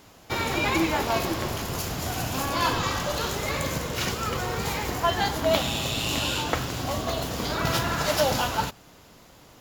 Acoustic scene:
park